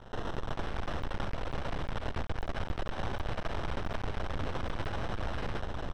sea from the clifftop
Short track of the sea from above. Recorded on a sandy cliff on the westcoast of Denmark. Not much happening. No sea birds, just the wind! Rode NT1-a microphones, FP24 preamp into R-09HR recorder.
wind, ocean, clifftop, denmark, field-recording